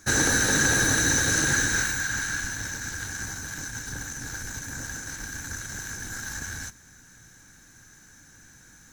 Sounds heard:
fire